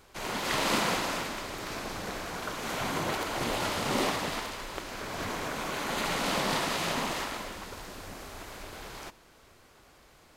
VOC 161102-1190 PH Beach
Sunset on the beach (Philippines).
Calm sea waves recorded during the sunset on Masasa beach (Tingloy island, Philippines).
Recorded in November 2016, with an Olympus LS-100 (internal microphones).
Fade in/out applied in Audacity.
shore, soundscape, sea, field-recording, seaside, island, Philippines, ambience, ocean, wave, coast, beach, waves, calm, atmosphere, sunset